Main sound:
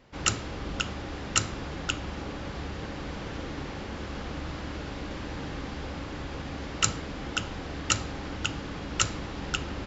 valve